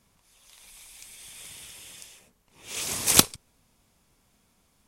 Blinds opening and closing